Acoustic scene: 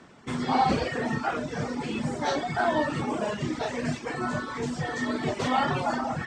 cafe